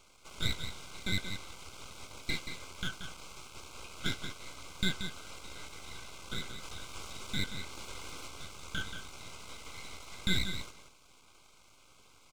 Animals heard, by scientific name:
Boana bischoffi